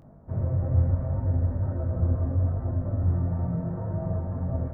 Church Drone
Edited from Orchestral Music.
drone, music, atmosphere